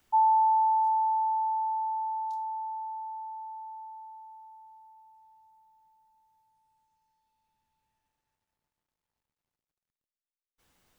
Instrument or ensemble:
vibraphone